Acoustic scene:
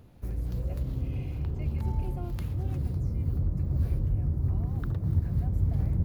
car